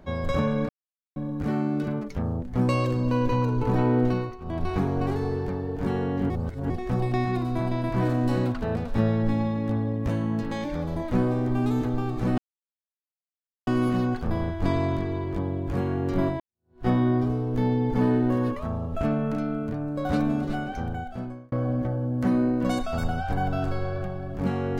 Instrumental composition, rythm and solo guitar. Slow and melodical guitar sound.
Playd by surplus